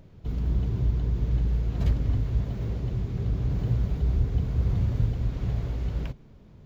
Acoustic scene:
car